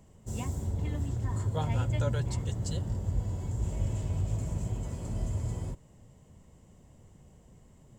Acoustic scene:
car